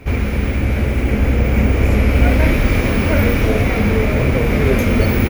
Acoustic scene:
bus